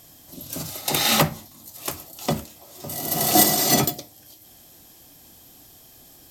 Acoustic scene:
kitchen